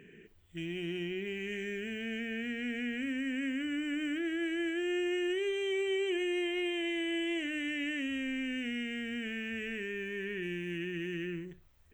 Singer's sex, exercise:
male, scales